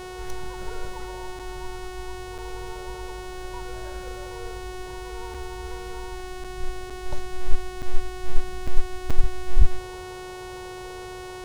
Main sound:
mosquito